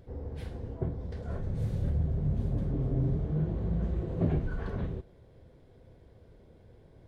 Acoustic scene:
bus